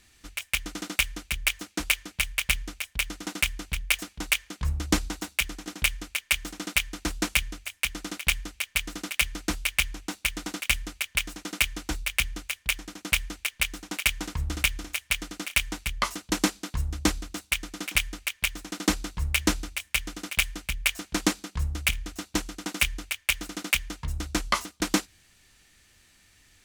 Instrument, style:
drum kit, neworleans